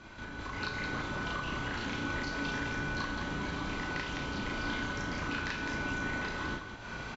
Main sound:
pump